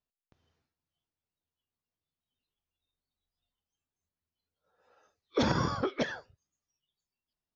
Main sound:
cough